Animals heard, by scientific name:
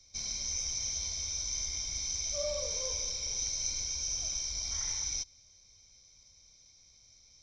Boana albopunctata, Physalaemus cuvieri